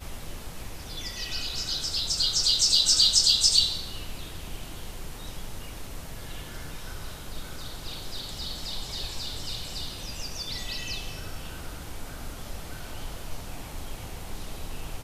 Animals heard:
American Crow, Blackburnian Warbler, Blue-headed Vireo, Chestnut-sided Warbler, Ovenbird, Wood Thrush